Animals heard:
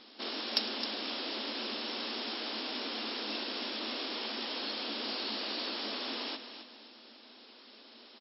Black-throated Blue Warbler